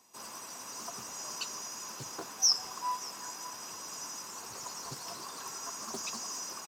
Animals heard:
Tropical Boubou, White-bellied Tit